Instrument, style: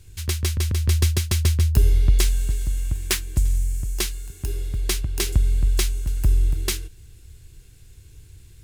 drum kit, blues